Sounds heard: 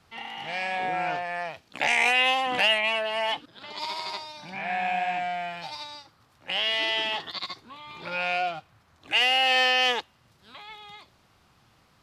livestock and farm animals and working animals, animal